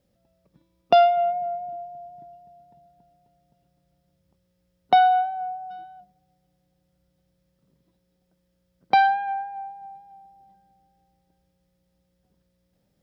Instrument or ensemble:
electric guitar